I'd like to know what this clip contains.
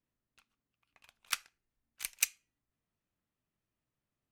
Glock19 magchange
Magazine change of a Glock19 Handgun.
gun, reload, magazine, handgun, pistol, glock